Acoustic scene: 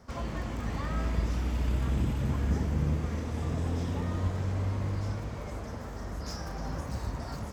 street